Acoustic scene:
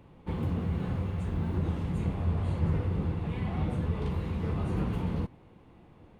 subway